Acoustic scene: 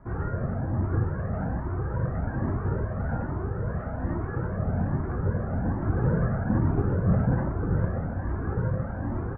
bus